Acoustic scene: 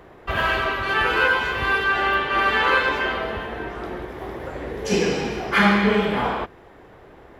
subway station